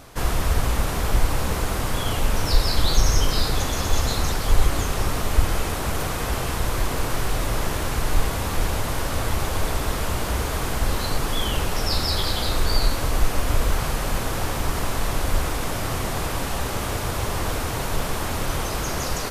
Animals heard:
Fox Sparrow, Wilson's Warbler